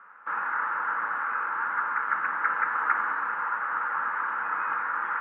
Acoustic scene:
park